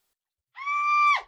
Scream of people
666moviescream, crits, dark, fear, horror, pain, saw, scream